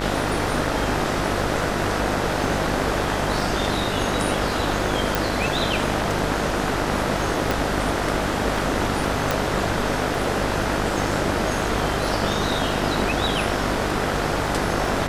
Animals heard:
Rufous-breasted Wren